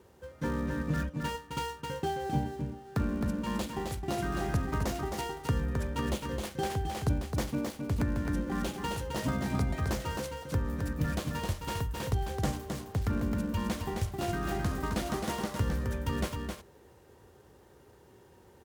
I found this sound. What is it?
Can be used as Background music for Radio program or any other media program (dynamic) presentation.
Jazz, R, B, RapMix